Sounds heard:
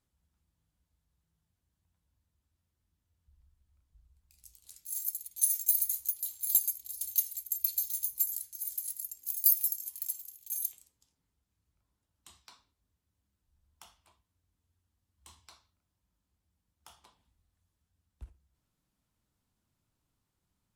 keychain, light switch